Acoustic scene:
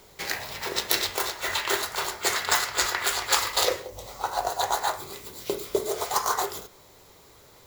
restroom